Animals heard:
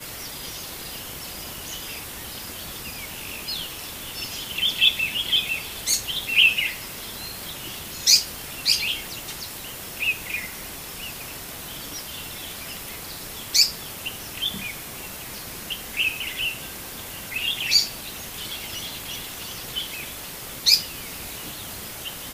Common Bulbul